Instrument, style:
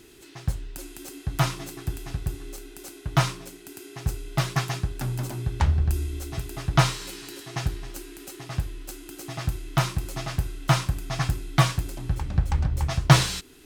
drum kit, jazz